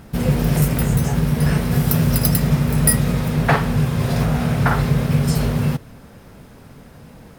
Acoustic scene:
restaurant